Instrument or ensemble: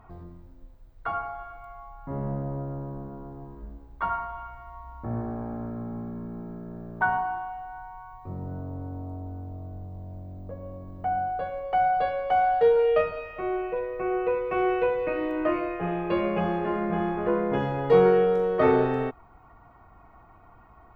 solo piano